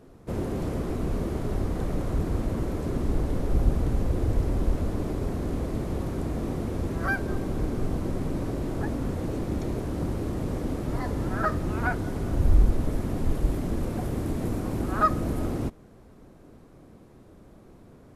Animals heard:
Canada Goose